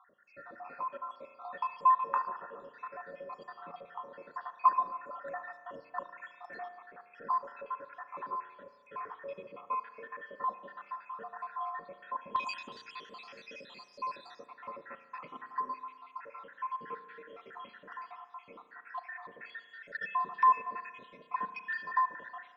20110804 grazing.cows.11
cow grazing + bells in a mountain area, some voices in background. Recorded near Ermita de la Virgen de la Loma de Orio (Villoslada de Cameros, Spain). Shure WL183, Fel preamp, PCM M10 recorder.